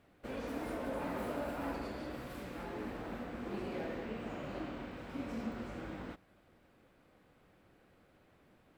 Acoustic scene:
subway station